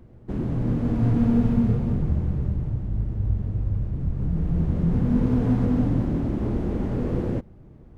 Wavy Engine Sound
A sound for a science fiction background or for a trance/electronic track. It is a slowed down, distorted recording of a high-speed machine with other rackets inside.
Ambiance, Ambient, Background, Electronic, Fiction, Futuristic, Science, Space, Starship, Strange, Trance, Wave